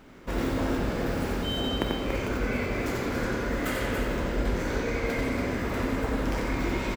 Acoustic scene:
subway station